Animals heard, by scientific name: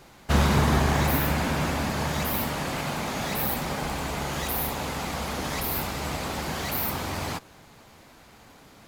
Meimuna opalifera